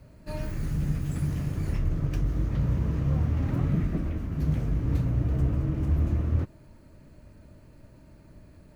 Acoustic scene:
bus